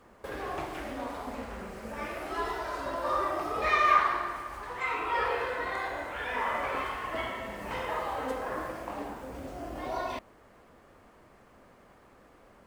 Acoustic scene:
crowded indoor